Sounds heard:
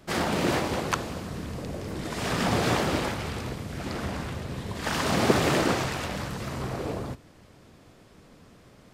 waves and surf, ocean, water